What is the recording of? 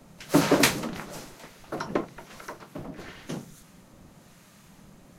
wood hit poc
wood hits hit poc pock bang bois platform